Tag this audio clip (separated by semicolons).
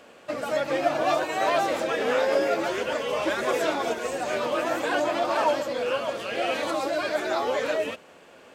walla; spanish; cuban; shout; crowd; men; exterior; baseball; yell